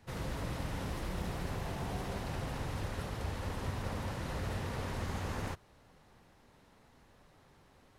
I recorded a short moment while cars and motorbikes driving in the streets. You also can listen to people.
Recorded with Zoom H1 and cut with Adobe Premier.